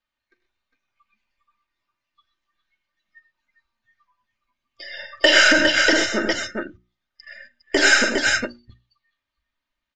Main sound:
cough